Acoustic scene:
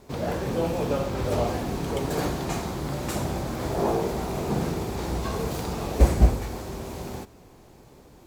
restaurant